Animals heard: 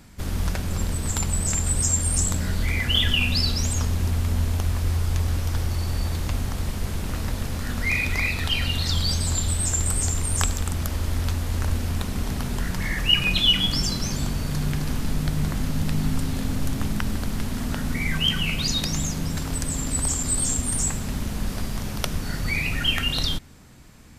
Black-throated Green Warbler, Blackburnian Warbler, Ovenbird, Swainson's Thrush